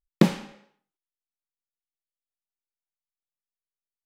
Two acoustic snares layered, added reverb, recorded with SE X1 condenser mic and shure sm58.
Dominic Smith